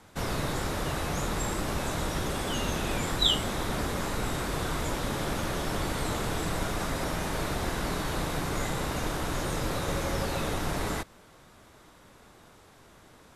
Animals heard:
Golden-faced Tyrannulet